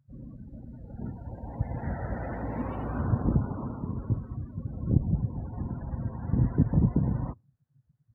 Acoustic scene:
street